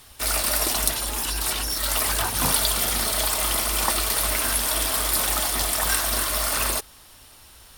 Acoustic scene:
kitchen